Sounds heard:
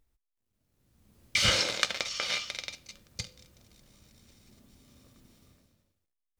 hiss